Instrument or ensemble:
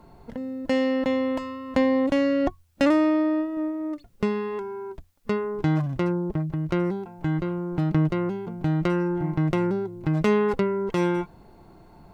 acoustic guitar